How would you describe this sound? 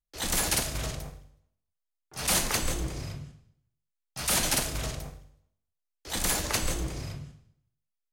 LATCH (Metallic)
Metallic "latching" sounds
machine, metal